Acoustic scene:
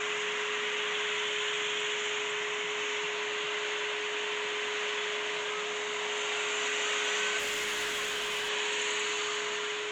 street